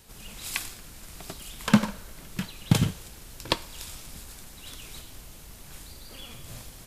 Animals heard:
Red-eyed Vireo